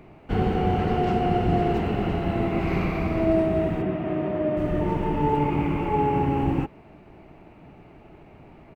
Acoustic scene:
subway